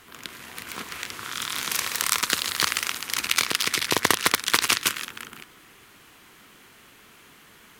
Fist clenching 1
block, clench, clenching, creaking, fist, hit, kick, leather, melee, punch